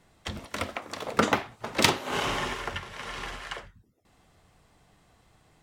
Door-Wooden-Heavy-Open-01
Here we have the sound of a heavy front door being opened.